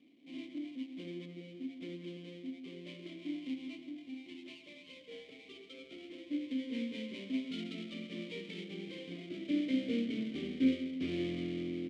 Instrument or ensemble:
solo piano